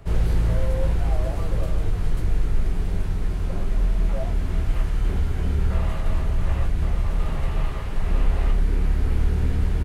130329Bus BackSeat
Mostly empty bus (TransJogja). Back seat. Zoom H4N.
bus, jogjakarta, transjogja